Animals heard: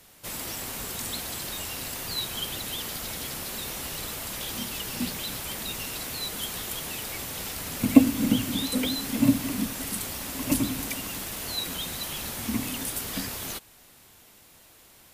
Red-backed Scrub-Robin